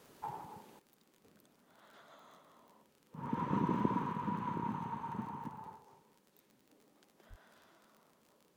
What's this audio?
MySounds GWAEtoy Blowing
field, TCR